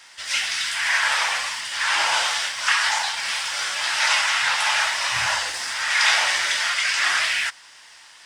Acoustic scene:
restroom